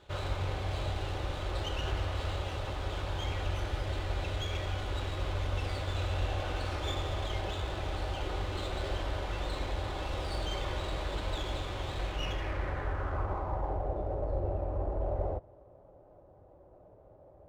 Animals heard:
Gray Catbird, Red-winged Blackbird, unidentified bird